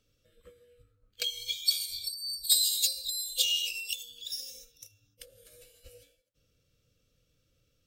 glass scratching against glass at a very strange and high pitch